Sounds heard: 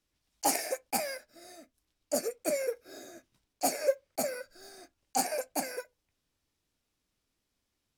cough, respiratory sounds